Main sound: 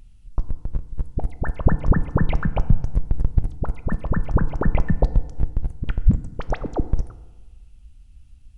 beep or bleep